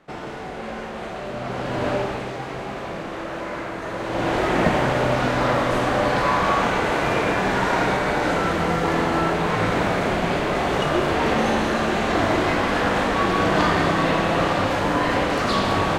CENTRE COMERCIAL HERON CITY BARCELONA
Commercial Centre Heron City in Barcelona Catalunya
ambience, centre, commercial, kids, people, playing, shopping